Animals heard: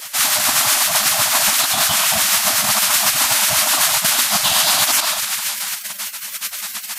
Ovenbird, Red-eyed Vireo